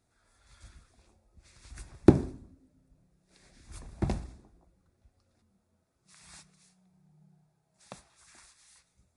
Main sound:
footsteps